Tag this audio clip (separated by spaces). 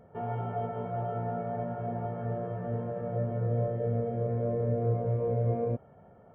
beat beep bop created dance electronic electronica loop loops Manipulated music Sample song sound track